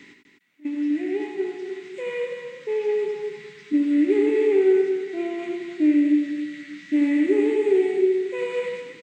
A woman humming
humming, loop